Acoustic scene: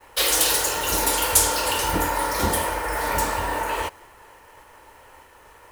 restroom